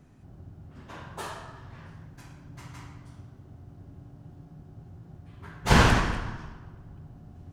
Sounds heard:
slam, door, domestic sounds and home sounds